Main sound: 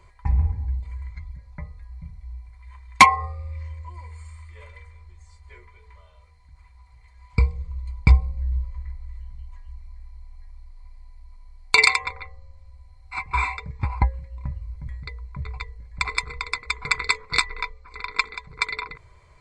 speech